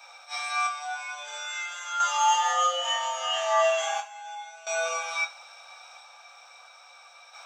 cello wow 95
A cello processed to hell, lol
trance, techno, house, 95, bpm, hard